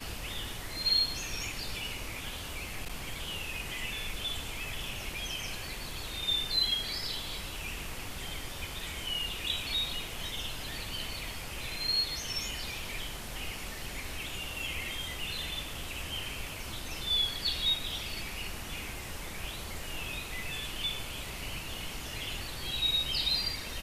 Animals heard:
American Robin, Golden-crowned Kinglet, Hermit Thrush, Hermit Warbler